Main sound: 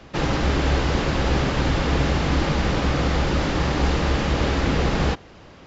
fan